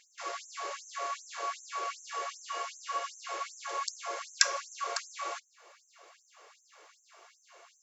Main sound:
valve